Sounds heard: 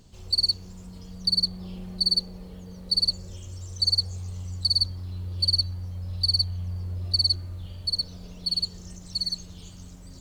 cricket, insect, wild animals, animal